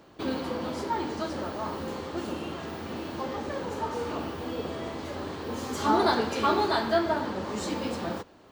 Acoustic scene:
crowded indoor